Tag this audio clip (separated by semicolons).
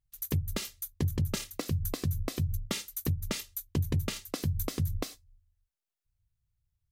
break; drum-loop; groovy; breakbeat; dnb; drums